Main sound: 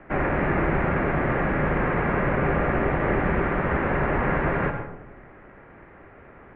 fan